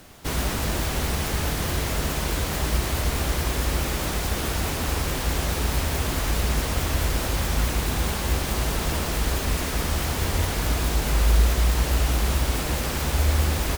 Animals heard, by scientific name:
Chorthippus acroleucus